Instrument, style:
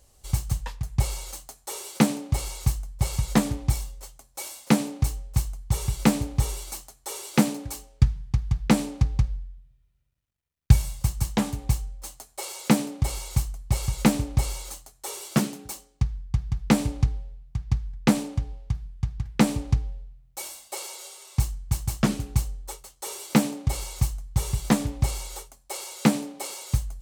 drum kit, hiphop